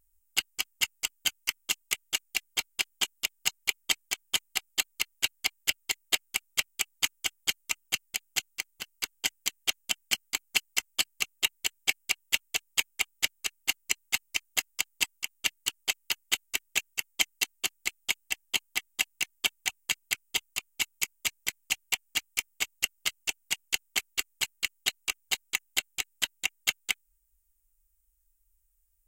Ticking Timer
If you enjoyed the sound, please STAR, COMMENT, SPREAD THE WORD!🗣 It really helps!